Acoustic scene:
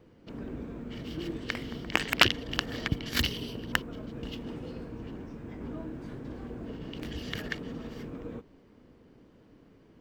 crowded indoor